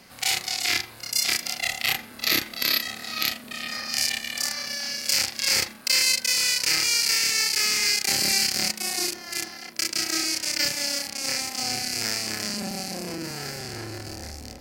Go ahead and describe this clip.
biketire design 09
one of the designs made from a source recording of objects being pressed against a spinning bike tire.
Check out the rest of the pack for other sounds made from the bike tire source recording
bike, s-layer, field-recording, rubber-scratch, spinning, tire, SD702, abelton, reaper, scrape, processed-sound